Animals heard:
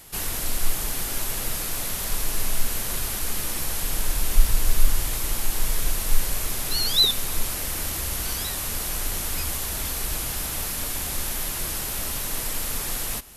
Hawaii Amakihi